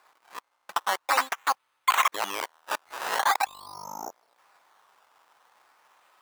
An old drum machine played through a Nord Modular and some pitch shifting effects and echos.
modular, drum, idm, digital, sound-design, 808, beat